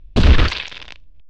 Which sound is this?
GROSS IMPACT
A heavy crushing gore effect, most suited to vehicular assault or if you use the tape effect, it works very well as a bullet impact.
crush, gore, heavy, impact, smack, thud